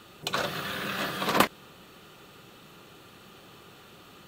Disc drive close
DVD drive closing with a disc inserted.
cd, disc